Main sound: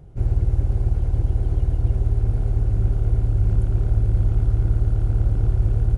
car